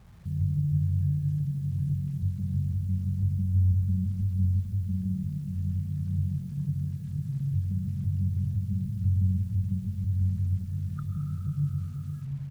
out of orbit
Free soundtrack for using with Sci-Fi/mystery type of movies.
science-fiction, soundscape, ambience, space, sci-fi, atmosphere, mystery, ambient, dark, mystic